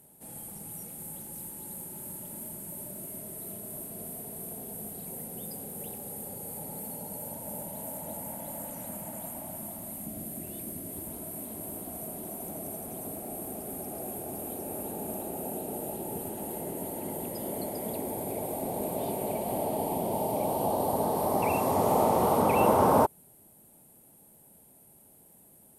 Afternoon Highway
A warm late afternoon field recording along an almost empty stretch of highway in Western Australia. Recorded with an olympus ls-100.
highway, bush, field-recording, nature, afternoon, road, Crickets